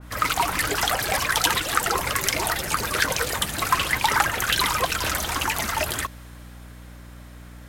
Pieni puro lirisee / Small brook gurgling and babbling brightly, partly under ice
Recorded in the autumn in northern Finland, also usable for spring.
Osittain jääkuoren alla oleva pieni puro. Vesi lirisee ja solisee heleästi. Lähiääni.
Äänitetty syksyllä, mutta sopii myös kevät -ääneksi.
Paikka/Place: Suomi / Finland / Inari
Aika/Date: 19.10.1976